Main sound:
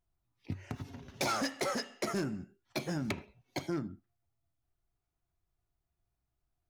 cough